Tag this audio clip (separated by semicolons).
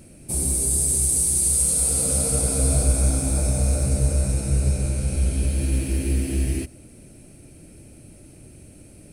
rite; scary; sinister; hell; blood; ghost; sacrifice; dark; bass; horror; ritual; creepy; sect; haunted; field-recording; spirit; terror